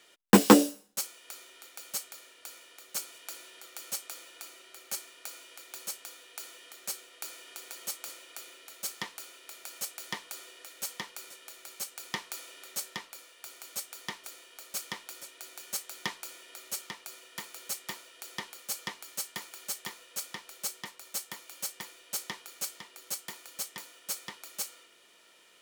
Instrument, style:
drum kit, afrocuban